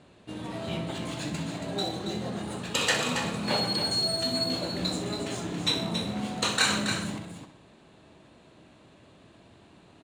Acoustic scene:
restaurant